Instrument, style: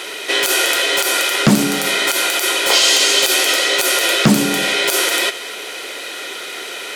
drum kit, jazz